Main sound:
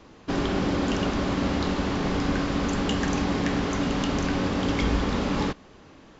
pump